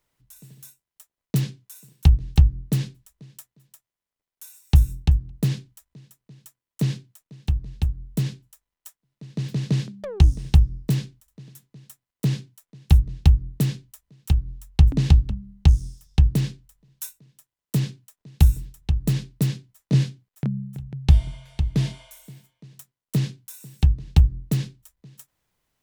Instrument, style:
drum kit, rock